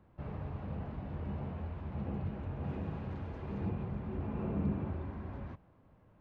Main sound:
rain